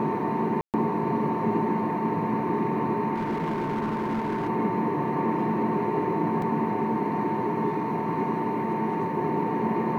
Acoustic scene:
car